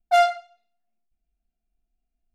One-shot from Versilian Studios Chamber Orchestra 2: Community Edition sampling project.
Instrument family: Brass
Instrument: F Horn
Articulation: staccato
Note: E#5
Midi note: 77
Midi velocity (center): 42063
Microphone: 2x Rode NT1-A spaced pair, 1 AT Pro 37 overhead, 1 sE2200aII close
Performer: M. Oprean